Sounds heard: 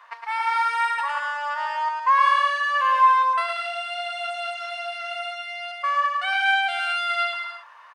wind instrument and woodwind instrument, musical instrument, music